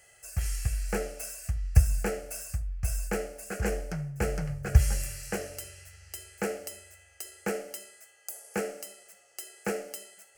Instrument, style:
drum kit, jazz